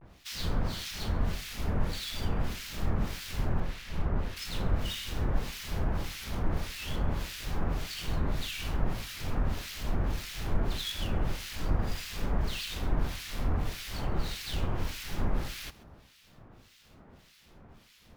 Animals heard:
Black-throated Green Warbler, Blue-headed Vireo, Ovenbird